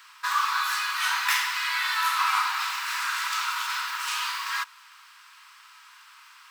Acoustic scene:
cafe